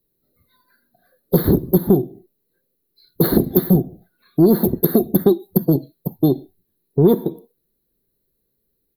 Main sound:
cough